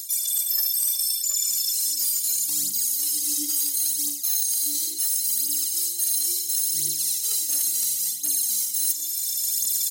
Recorded from the Synthesizer